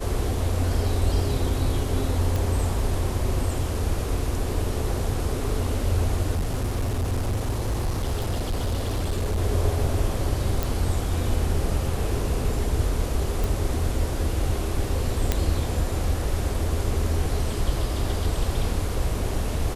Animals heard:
Northern Waterthrush, Tufted Titmouse, Veery